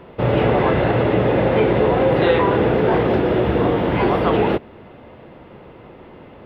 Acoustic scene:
subway